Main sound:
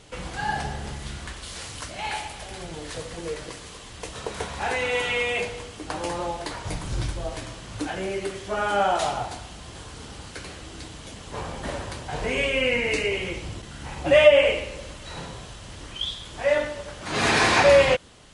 cow moo